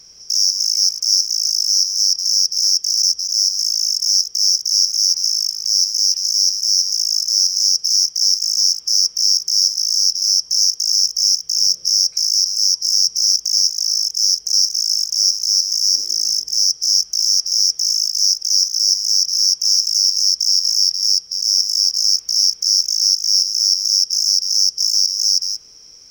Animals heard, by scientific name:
Eumodicogryllus bordigalensis